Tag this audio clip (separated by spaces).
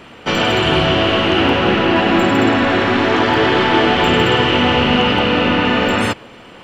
ambient pad dreamy chill